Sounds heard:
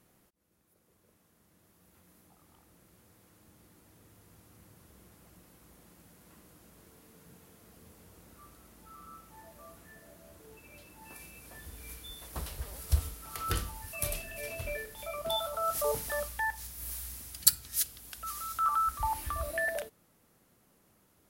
footsteps, phone ringing